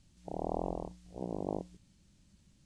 phone back texture contact 2
Contact mic edge rubbed against ribbed rubber back texture of a Motorola Moto X.